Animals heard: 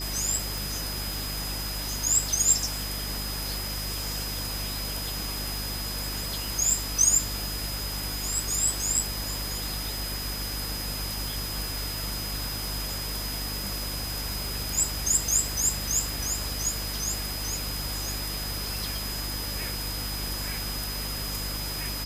Red-cheeked Cordonbleu